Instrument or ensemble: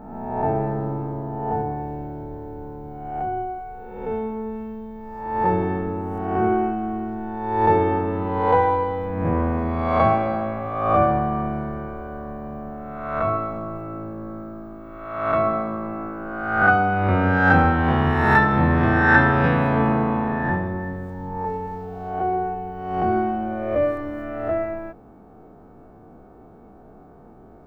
solo piano